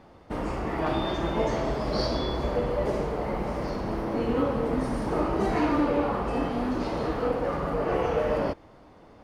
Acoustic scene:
subway station